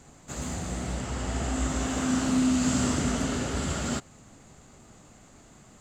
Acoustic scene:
street